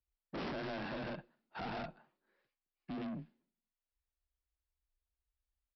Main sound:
laughter